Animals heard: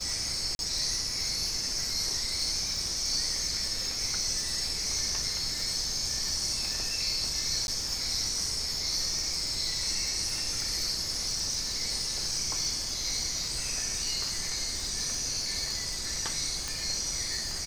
Black-faced Antthrush, Long-billed Woodcreeper, Wing-barred Piprites, unidentified bird